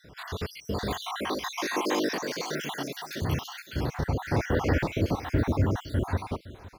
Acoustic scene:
street